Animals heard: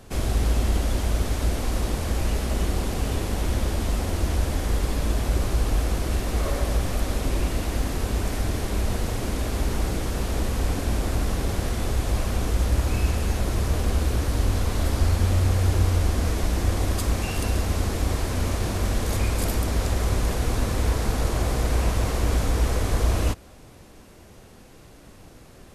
Great Crested Flycatcher